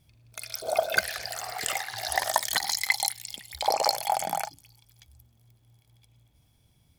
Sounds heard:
liquid